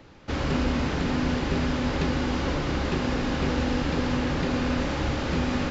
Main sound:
slide rail